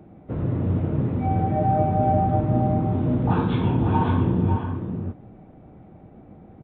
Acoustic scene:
elevator